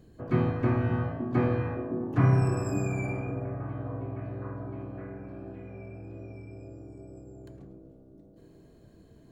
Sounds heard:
piano, keyboard (musical), musical instrument, music